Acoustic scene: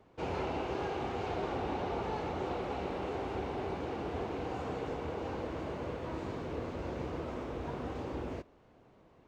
subway station